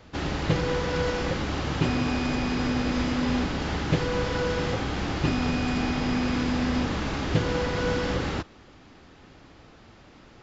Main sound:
slide rail